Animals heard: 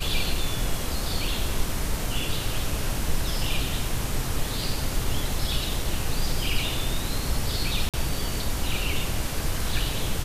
Black-throated Green Warbler, Eastern Wood pewee, Red-eyed Vireo